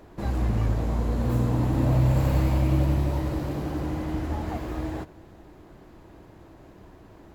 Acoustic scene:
street